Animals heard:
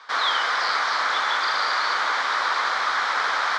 Fox Sparrow